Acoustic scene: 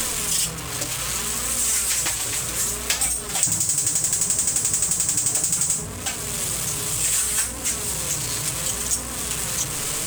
kitchen